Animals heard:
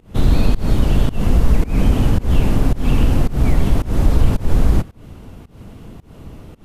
Black-throated Blue Warbler, Red-eyed Vireo, Scarlet Tanager